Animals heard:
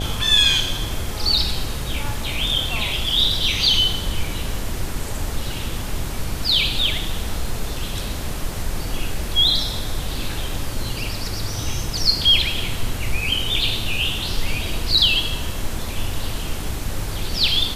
Black-throated Blue Warbler, Blue Jay, Blue-headed Vireo, Red-eyed Vireo, Scarlet Tanager